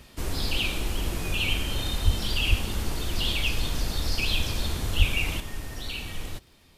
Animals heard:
Hermit Thrush, Ovenbird, Red-eyed Vireo